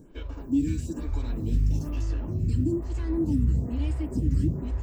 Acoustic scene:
car